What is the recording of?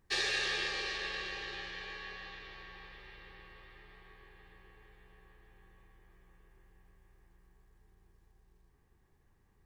Zildjian 18" Dark Crash Softer Hit - 1989 Year Cymbal
Zildjian 18" Dark Crash Softer Hit